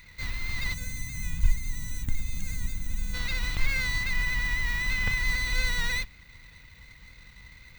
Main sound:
mosquito